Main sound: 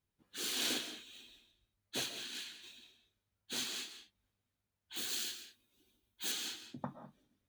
sniff